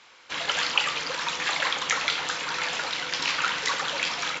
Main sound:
pump